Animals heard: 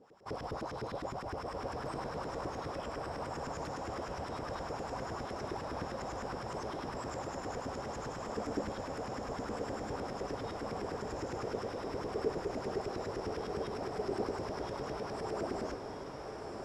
Black-capped Chickadee